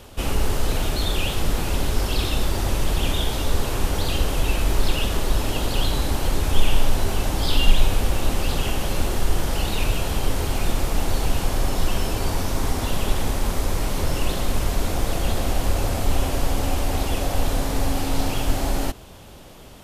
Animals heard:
Black-throated Green Warbler, Red-eyed Vireo